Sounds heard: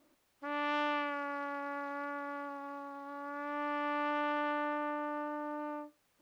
trumpet, brass instrument, musical instrument, music